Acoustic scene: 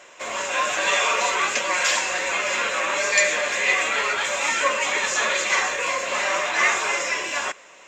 crowded indoor